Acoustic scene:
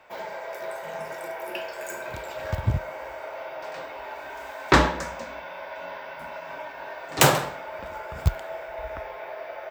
restroom